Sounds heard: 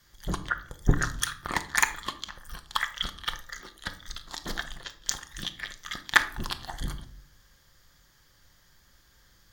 chewing and mastication